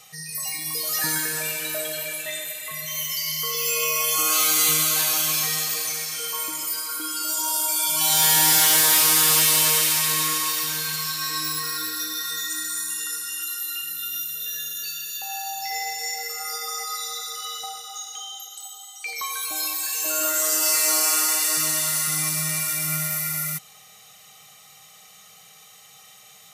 Drone dripples filtered through space station strainer.
ambiance, artificial, drip, ambient, drop, space, effect, experiment, drone, sci-fi, arpeggio, synth, soundscape, sound-effect, atmosphere, pluck, sfx, ring, arpeggiate, experimental, stretch, spacey, chime, electronic, ambience